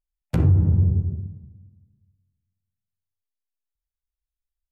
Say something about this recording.
I mixed several of my recordings which had a 'bang' feel to them, and processed them with reverb, bass boost, and some other effects.